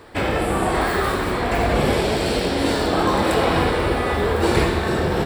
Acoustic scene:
crowded indoor